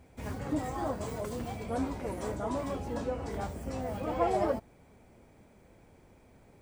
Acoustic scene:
crowded indoor